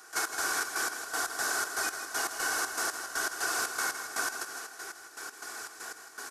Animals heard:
Iiwi